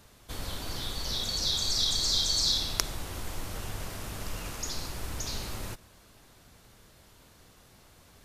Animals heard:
Least Flycatcher, Ovenbird